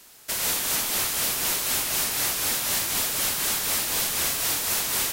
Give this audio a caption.
andrea bonin03
bruit blanc avec trémolo
typlogie: impulsion complexe
morphologie:
son seul complexe
grain, frémissant
allure mécanique, ordre
attaque abrupte